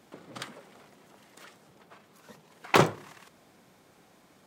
Car door closing SFX that I used in a college project!
car, car-door-closing, door, vehicle